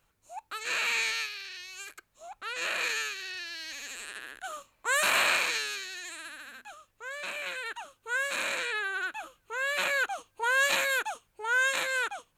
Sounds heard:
crying and sobbing, human voice